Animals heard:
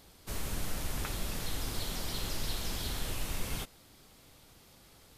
Ovenbird